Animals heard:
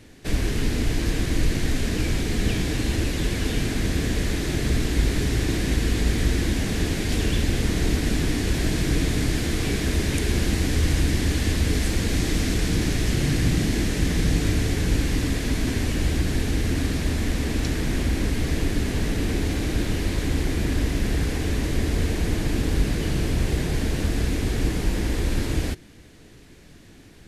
Baltimore Oriole, Red-eyed Vireo